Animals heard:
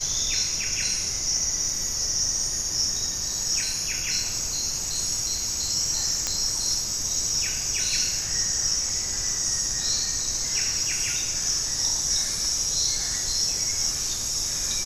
Black-faced Antthrush, Buff-breasted Wren, Hauxwell's Thrush, Rufous-fronted Antthrush